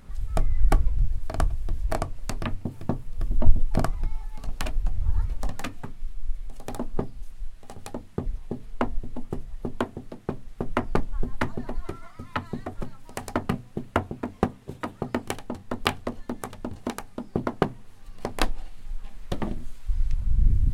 WoodDesk rithm
percussion on a wood desk